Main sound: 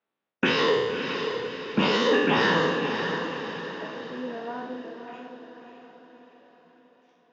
cough